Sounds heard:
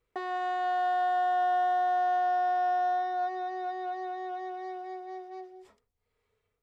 wind instrument and woodwind instrument, musical instrument, music